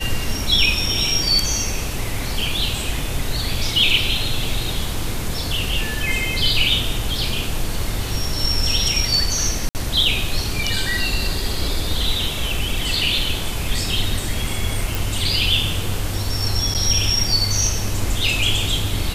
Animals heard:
Black-capped Chickadee, Black-throated Green Warbler, Eastern Wood pewee, Pine Warbler, Red-eyed Vireo, Unknown, Veery, Wood Thrush